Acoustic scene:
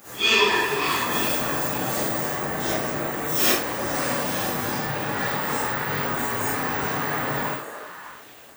elevator